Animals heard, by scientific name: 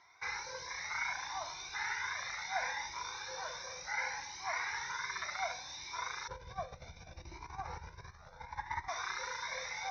Boana albopunctata, Boana lundii, Physalaemus cuvieri